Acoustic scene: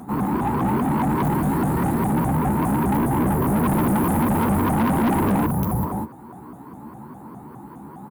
street